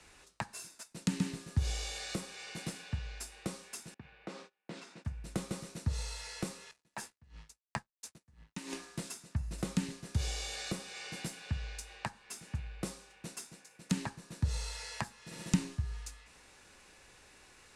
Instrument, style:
drum kit, funk